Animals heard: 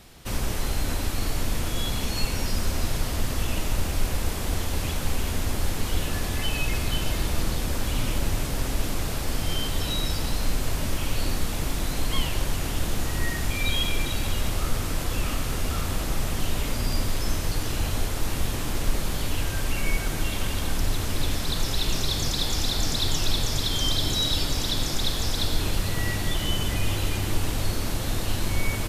American Crow, Eastern Wood pewee, Hermit Thrush, Ovenbird, Red-eyed Vireo, Yellow-bellied Sapsucker